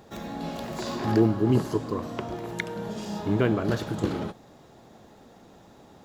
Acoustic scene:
cafe